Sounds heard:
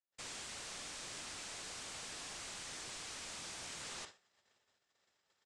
vacuum cleaner